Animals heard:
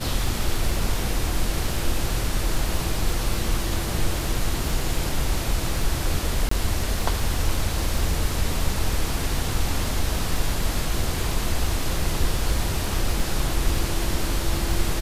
Ovenbird